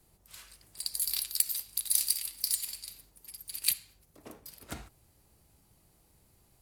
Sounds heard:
door open close, keychain